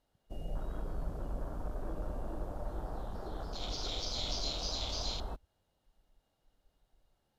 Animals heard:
Hermit Thrush, Ovenbird